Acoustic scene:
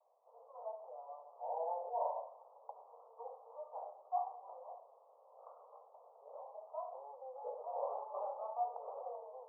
crowded indoor